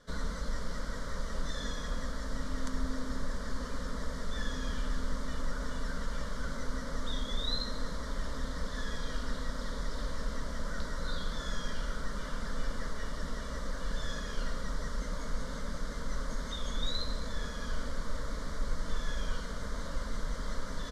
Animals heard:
Blue Jay, Eastern Wood pewee, Red-breasted Nuthatch, Unknown